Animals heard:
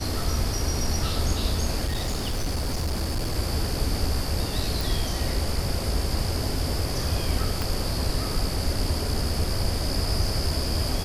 Blue Jay, Eastern Wood-Pewee, Song Sparrow